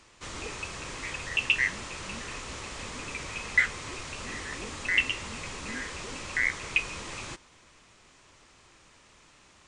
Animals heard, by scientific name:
Boana bischoffi, Leptodactylus latrans, Sphaenorhynchus surdus